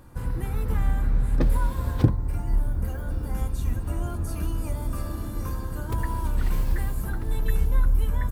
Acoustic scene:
car